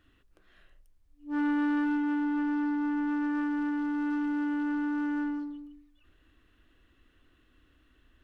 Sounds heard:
wind instrument and woodwind instrument, musical instrument, music